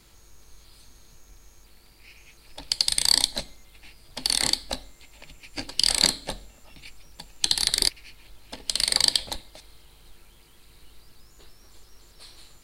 Spieluhr-aufziehen
music-box, antique